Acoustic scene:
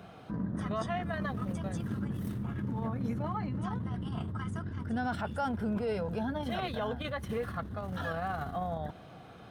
car